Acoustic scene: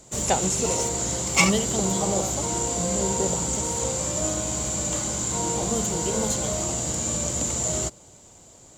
cafe